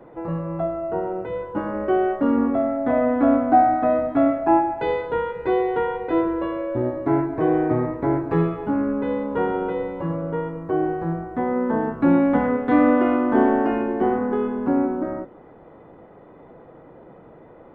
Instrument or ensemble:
solo piano